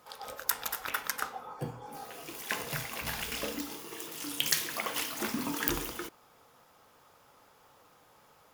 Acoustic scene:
restroom